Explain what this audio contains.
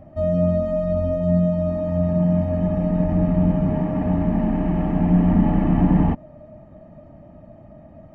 breaking world
This long dynamic ambient soundtrack can be used for creating some creepy and dark atmosphere for any project!